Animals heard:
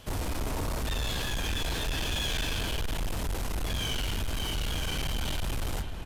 Blue Jay, Red-breasted Nuthatch